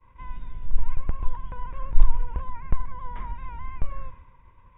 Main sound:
mosquito